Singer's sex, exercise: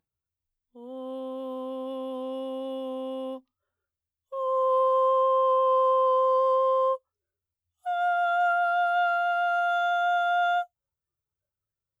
female, long tones